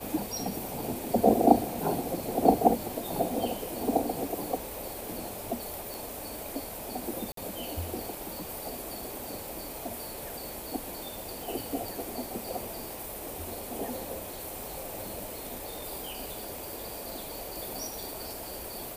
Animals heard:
Gray Apalis, Waller's Starling